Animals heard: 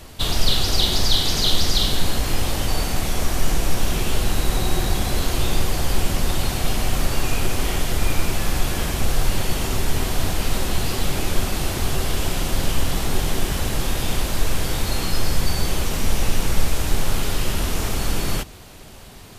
Ovenbird, Winter Wren